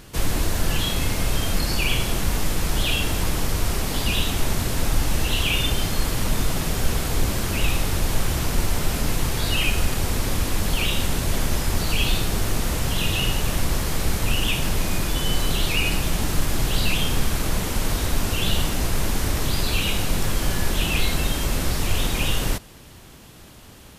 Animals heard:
Hermit Thrush, Red-eyed Vireo